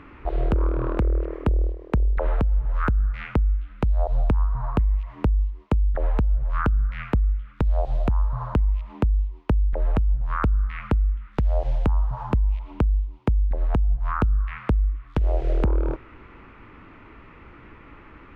Was messing around in Logic today and came up with this little 16-bar loop. Bassline is made with NI Razor synth (excellent piece of software!).
I can elaborate on this beat, give you any samples or variations if you want. Just send me a PM and I'll do my best!